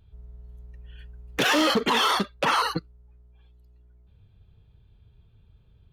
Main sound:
cough